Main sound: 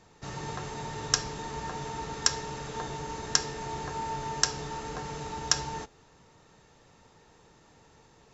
valve